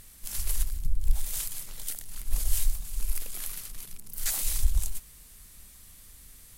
Crunching Leaves
Stepping in dry leaves.
Crunching, Field-Recording, Leaves, Walking